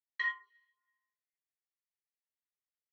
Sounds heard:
cowbell, bell